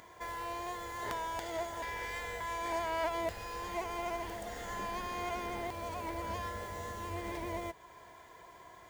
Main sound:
mosquito